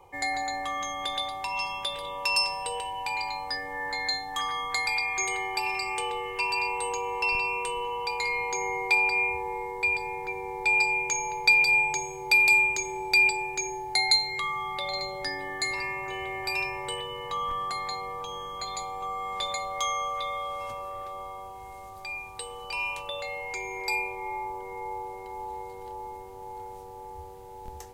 Testing combination of a new Rode NT55 (matched pair with cardio capsules) and Olympus LS-100 (directly via XLR and +48 phantom). Since these are new capsules, I don't know if this clicking sound on one of the capsules - is something that will be gone after some time of work (capacitator release/charge), or if this is faulty capsule. It is the capsule, because I moved it between cables and mic bodies and inputs and devices. Olympus requires gain at 7+ on Hi settings. But these mics are great anyway, so if the capsule is damaged, I will rather opt for replacement than return.